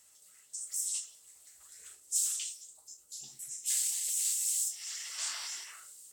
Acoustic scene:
restroom